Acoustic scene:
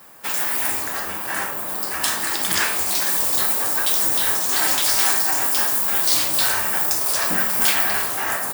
restroom